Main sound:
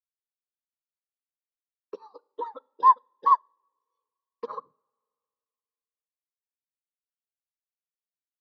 cough